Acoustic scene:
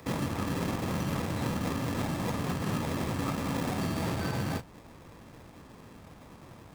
bus